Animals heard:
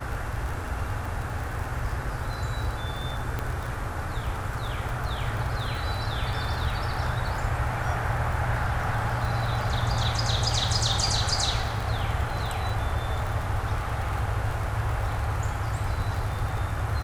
Black-capped Chickadee, Common Yellowthroat, Northern Cardinal, Ovenbird, unidentified bird